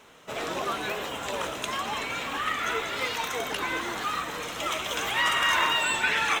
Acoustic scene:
park